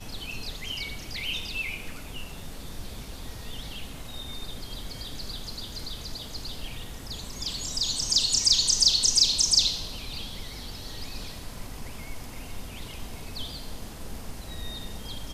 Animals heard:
Black-and-white Warbler, Black-capped Chickadee, Chestnut-sided Warbler, Ovenbird, Red-eyed Vireo, Rose-breasted Grosbeak, Wood Thrush